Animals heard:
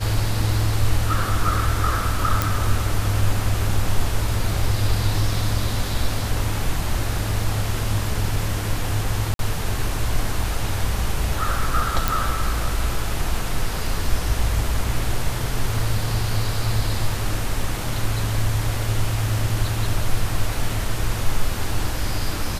American Crow, Black-throated Blue Warbler, Ovenbird, Pine Warbler